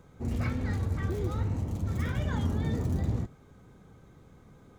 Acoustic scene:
residential area